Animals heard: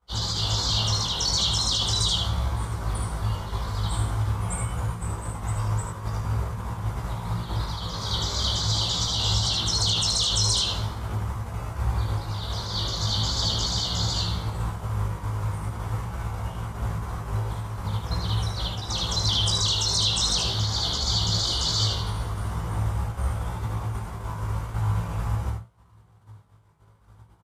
Black-throated Green Warbler, Eastern Wood pewee, Hermit Thrush, Ovenbird, Unknown Mammal